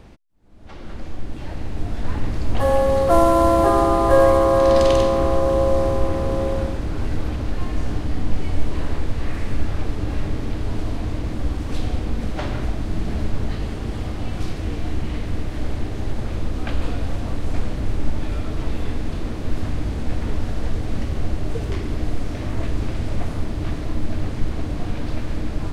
Subway Signal at Platform
Ambience at a subway platform, footsteps, people in the distance, no trains. The recording starts with an announcement signal but there is no following announcement. Recorded at a Vienna subway line, XY Recording to Tascam DAT, 1998.